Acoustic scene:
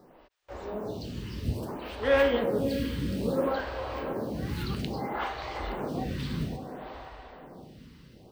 park